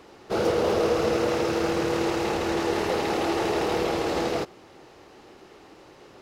Delivery Truck Idling Pedicab passing by in French Quarter
Recorded with an H4n Zoom in the French Quarter New Orleans.
French-Quarter, New-Orleans, Pedicab